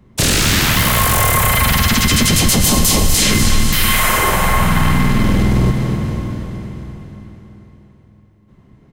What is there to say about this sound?
Cinematic Impact intro 02
inception, video, cinematic, free, hit, boomer, game, intro, boom, movie, effect, film, trailer, title, Impact, design, Tension